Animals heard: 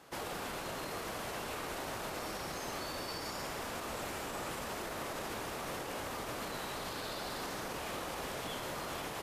Black-throated Blue Warbler, Black-throated Green Warbler, Red-eyed Vireo